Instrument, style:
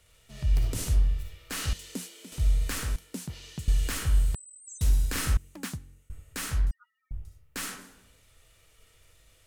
drum kit, funk